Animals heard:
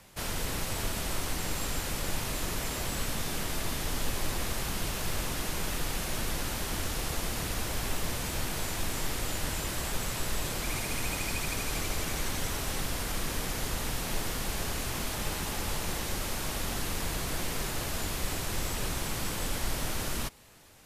Golden-crowned Kinglet